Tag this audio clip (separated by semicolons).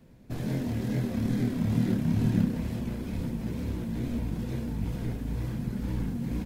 rotation; start; power-down; electric; rev; sci-fi; machine; revolution; power; power-up; spaceship; motor; engine; whiz; speed-up; stop; space; zip